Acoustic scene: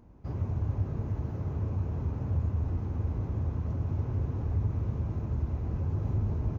car